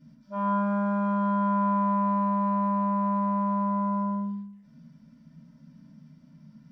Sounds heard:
wind instrument and woodwind instrument, musical instrument, music